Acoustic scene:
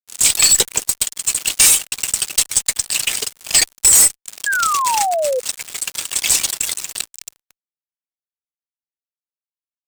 kitchen